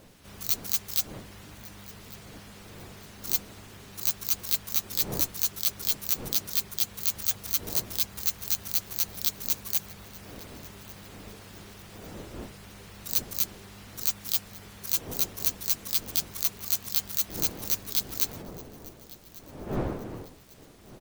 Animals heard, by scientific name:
Tessellana lagrecai